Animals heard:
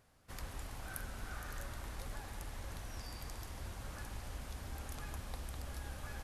Canada Goose, Red-winged Blackbird